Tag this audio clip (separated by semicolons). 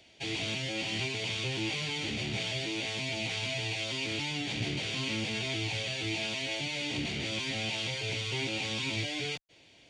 guitar; groove; thrash; metal; rock; heavy